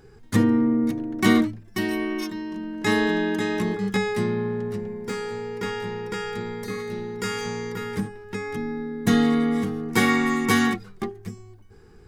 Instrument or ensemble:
acoustic guitar